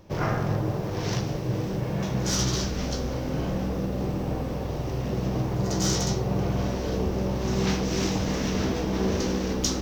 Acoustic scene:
elevator